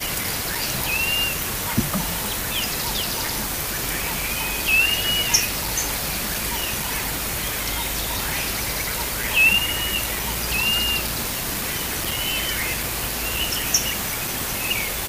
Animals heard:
Blue-naped Mousebird